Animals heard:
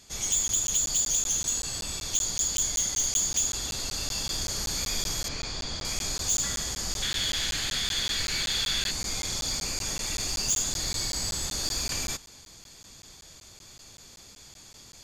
Hauxwell's Thrush, unidentified bird